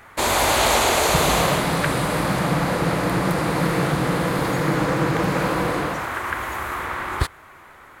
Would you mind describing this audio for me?
This recording was done on the 24.08.2005 in a park in Hanover, where two hot air ballons took off, using the Soundman OKM II and a Sharp IM-DR 420 MD recorder. In the clip one can hear some people cheer, when the two ballons take off.